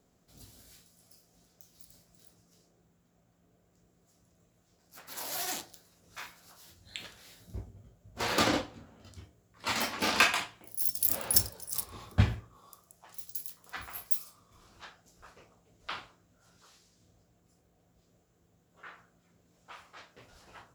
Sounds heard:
footsteps, keychain, wardrobe drawer open close